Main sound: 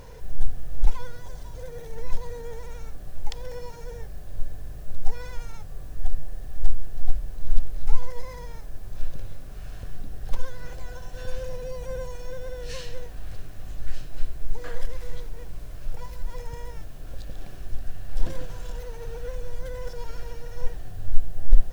mosquito